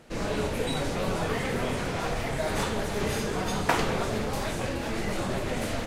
Coffeeshop in Vienna, Austria
Inside a coffee shop in Vienna, Austria. Voices, Ambience. XY recording with Tascam DAT 1998, Vienna, Austria
Vienna, Voices, People, Austria, Atmosphere, Coffee